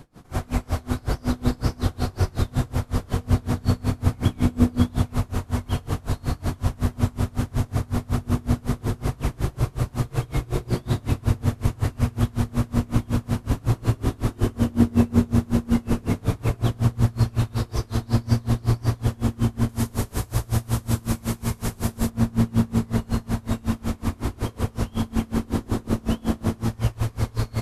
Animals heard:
Common Yellowthroat, Gray Catbird